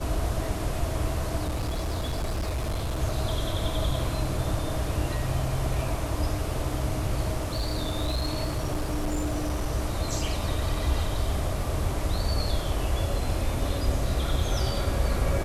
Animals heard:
Common Yellowthroat, Eastern Wood-Pewee, Red-winged Blackbird, Song Sparrow, unidentified bird